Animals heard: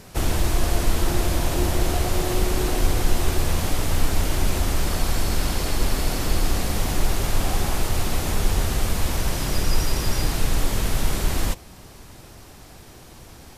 Dark-eyed Junco, Yellow-rumped Warbler